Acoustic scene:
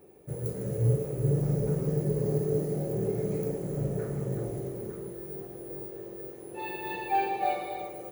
elevator